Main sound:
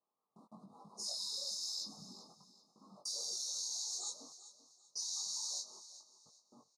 sniff